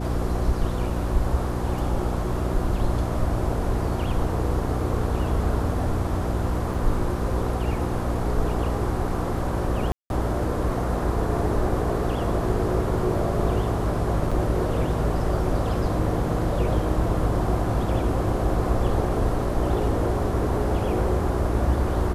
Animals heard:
Red-eyed Vireo